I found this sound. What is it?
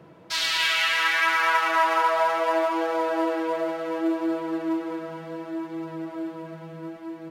Just some cool short synth pads free for your mashing